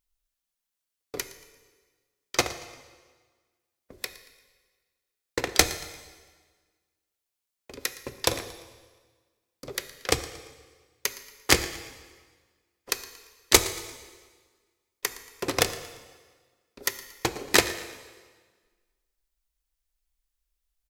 phone hotel pickup, put down various
phone, hotel